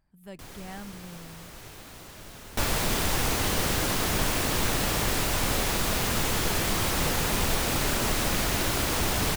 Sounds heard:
female speech and woman speaking, speech, human voice